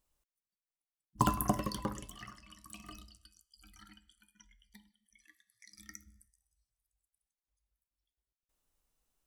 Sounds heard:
fill (with liquid), liquid